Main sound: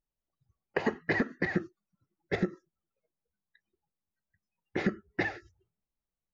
cough